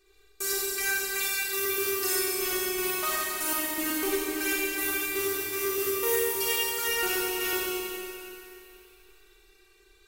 Synthie loop constructed with Korg MS 2000